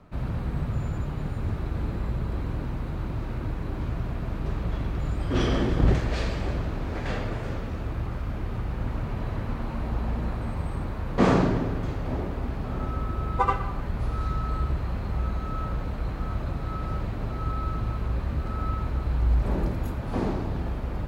A truck stopped down the block and then there was some banging around and then the truck drove away. Recorded from my bedroom window.
ambient, bang, cityscape, city, road, truck, field-recording